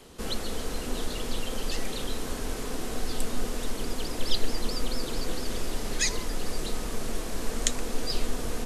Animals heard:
Hawaii Amakihi, House Finch